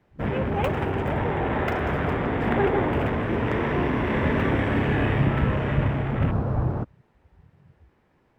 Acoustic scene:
street